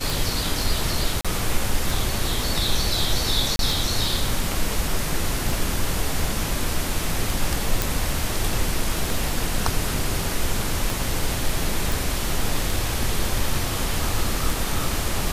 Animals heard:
American Crow, Ovenbird